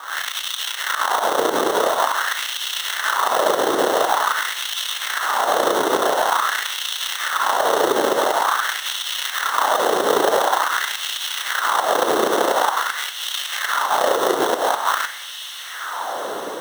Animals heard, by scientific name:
Decticus verrucivorus